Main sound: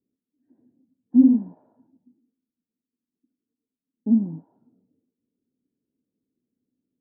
sigh